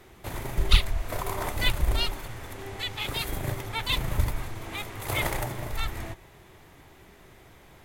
Parrots talking
There are some parrots having a conversation